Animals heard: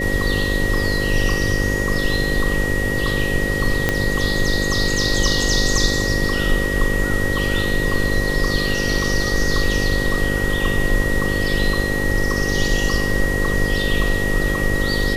Black-throated Blue Warbler, Northern Parula, Ovenbird, Red-eyed Vireo, Unknown Mammal